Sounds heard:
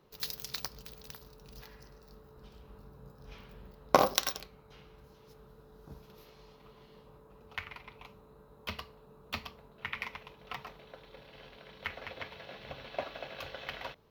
coffee machine, keyboard typing, keychain